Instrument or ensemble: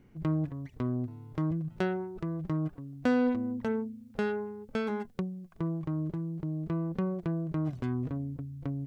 acoustic guitar